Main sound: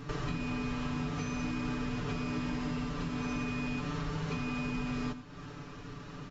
slide rail